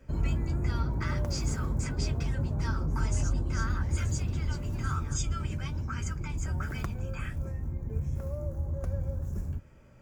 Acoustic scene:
car